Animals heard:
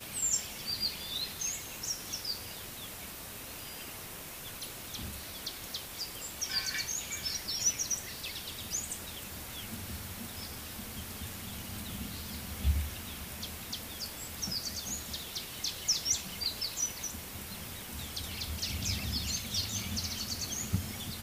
Amethyst Sunbird